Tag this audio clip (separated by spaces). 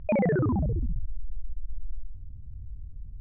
death game pixel